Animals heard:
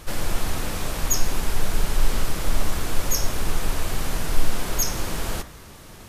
Red Squirrel